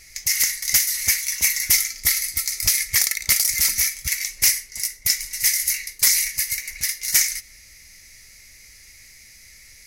Sonicsnaps LBFR Serhat
france, labinquenais